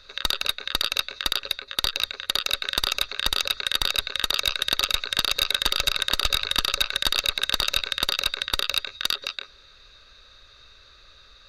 This toy consists of a green painted wooden plate, on which is mounted four hens. Part of the hens is connected to a red wooden ball that is hanging vertically under the center of the green plate. The later also got a handle. When you make a rotating move, the red ball swings, and four thin cords transfers the move to the hens, that picks up pretended seeds from the ground (the green plate). Assume this was a popular toy decades ago, for kids under 4 years.